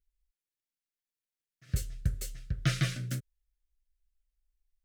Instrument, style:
drum kit, funk